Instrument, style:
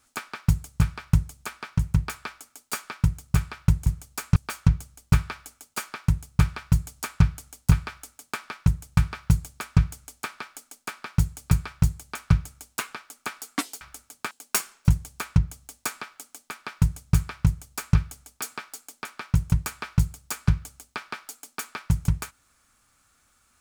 drum kit, afrobeat